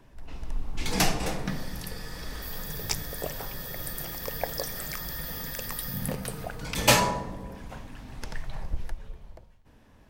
This sound is produced when we use the water pump of the library and drink water. This sound was recorded in the library of UPF in a silent environment and the recorder was near to the source.
campus-upf, drink, pump, UPF-CS13